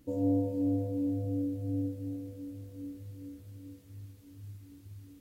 knock pot cover 1
test my recorder by cellphone and pot cover